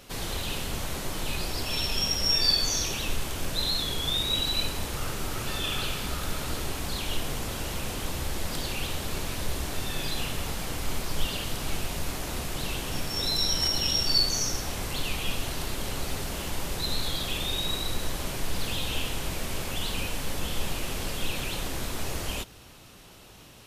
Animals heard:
American Crow, Black-throated Green Warbler, Blue Jay, Eastern Wood pewee, Red-eyed Vireo